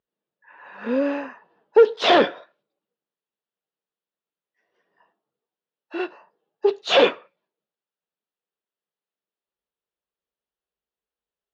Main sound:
sneeze